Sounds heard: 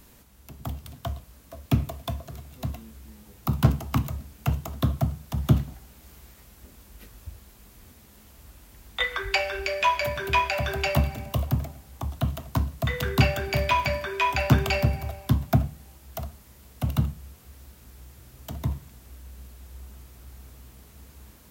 keyboard typing, phone ringing